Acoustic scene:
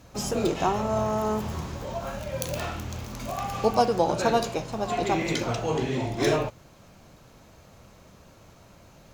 restaurant